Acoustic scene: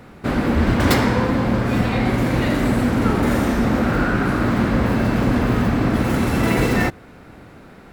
subway station